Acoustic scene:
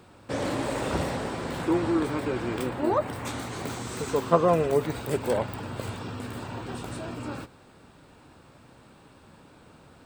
residential area